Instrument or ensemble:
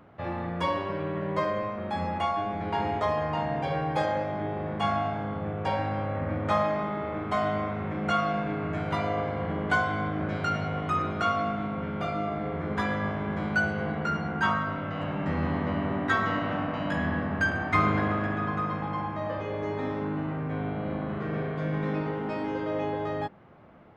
solo piano